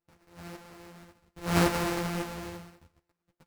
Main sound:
sigh